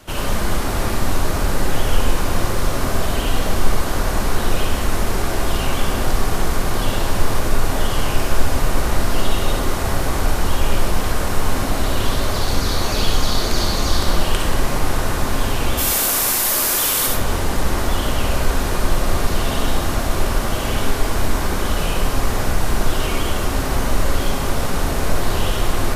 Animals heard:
Ovenbird, Red-eyed Vireo